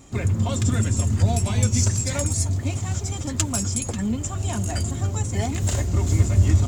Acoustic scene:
car